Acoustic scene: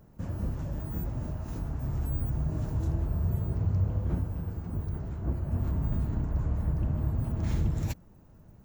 bus